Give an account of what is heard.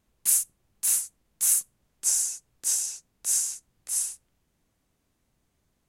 Hats 01 straight
beatbox, bfj2, dare-19, hat, hit